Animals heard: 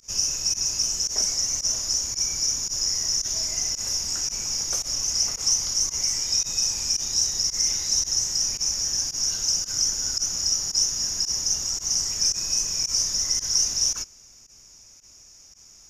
Black-capped Becard, Collared Trogon, Dusky-capped Flycatcher, Hauxwell's Thrush, Plumbeous Pigeon, Thrush-like Wren, Yellow-margined Flycatcher, unidentified bird